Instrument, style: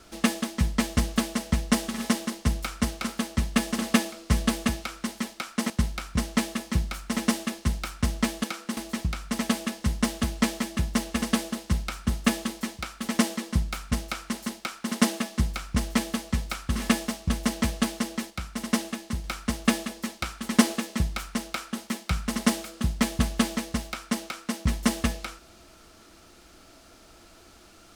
drum kit, latin